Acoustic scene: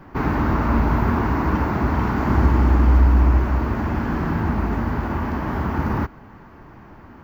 street